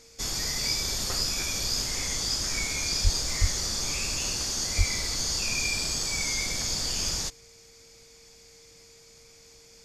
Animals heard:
Amazonian Pygmy-Owl, Hauxwell's Thrush, unidentified bird